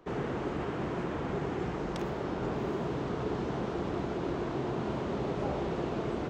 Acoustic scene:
subway